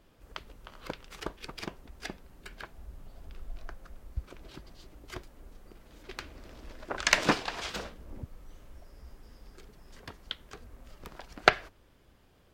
Turning book pages: The sound of someone loudly turning pages over in a large A3 book, loud sounds. This sound consists of several one shot variations in one take. This sound was recorded with a ZOOM H6 recorder and a RODE NTG-2 Shotgun mic. Post-processing was added in the form of a compressor in order to attenuate some of the sound's transients that caused clipping, while still keeping the rest of the sound's levels audible and vibrant. This sound was recorded by someone loudly turning a large book's pages over in a small room, while being recorded with a shotgun mic.